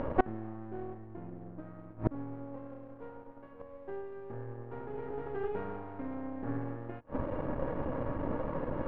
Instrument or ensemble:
solo piano